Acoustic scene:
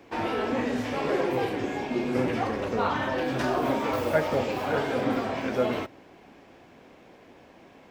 crowded indoor